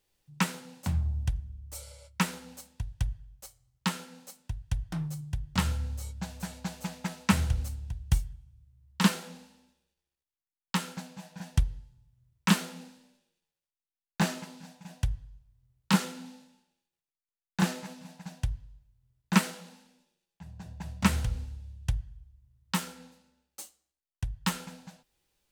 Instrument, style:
drum kit, rock